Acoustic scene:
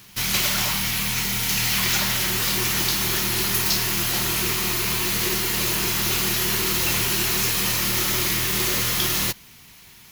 restroom